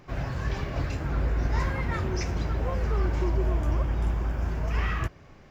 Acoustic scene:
park